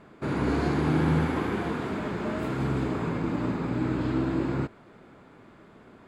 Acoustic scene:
street